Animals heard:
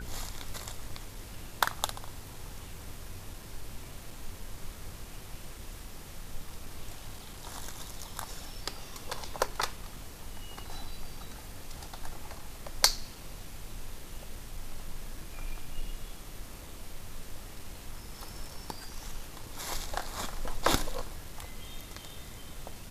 Black-throated Green Warbler, Hermit Thrush